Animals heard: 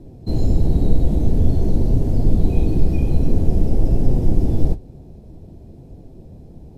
Black-throated Green Warbler, Blue Jay, Winter Wren